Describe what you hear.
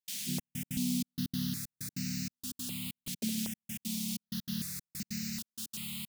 Creepy bell music #1
Amb, Ambiance, Ambience, Ambient, Atmosphere, bell, Creepy, Dark, Drone, Eerie, Environment, Fantasy, ghost, Horror, melodic, Piano, sad, Scary, Sound-Design, spirit, Spooky, Strange